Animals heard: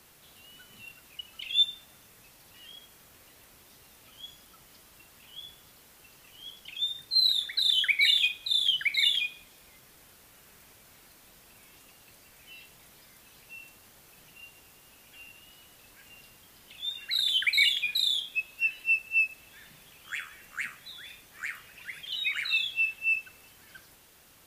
Slate-colored Boubou, Sulphur-breasted Bushshrike, White-browed Robin-Chat